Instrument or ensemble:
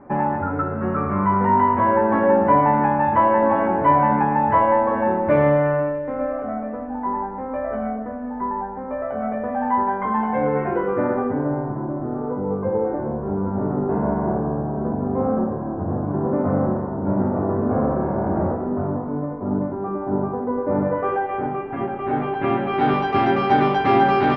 solo piano